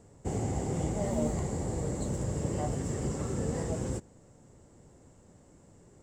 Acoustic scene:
subway